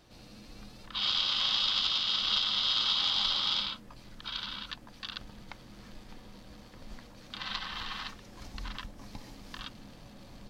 MD noise
The sound of a MiniDisc recorder spinning the disc to a blank spot before beginning to record.